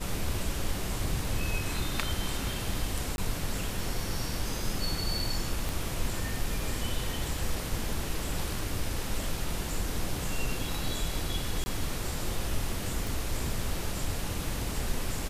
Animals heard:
Black-throated Green Warbler, Hermit Thrush